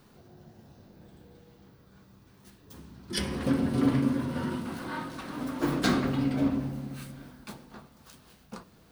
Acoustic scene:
elevator